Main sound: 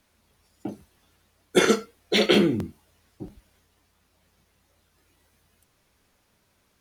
cough